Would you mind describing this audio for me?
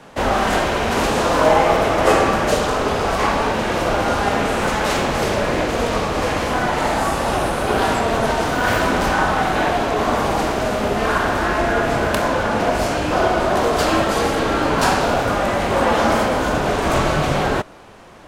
airport Zurich terminal lounge medium crowd heavy echo more movement and conversations and cleaning